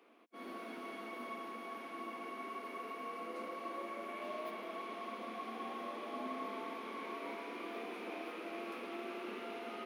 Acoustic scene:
subway